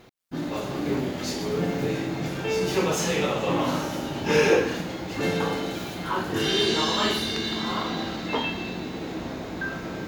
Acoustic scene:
cafe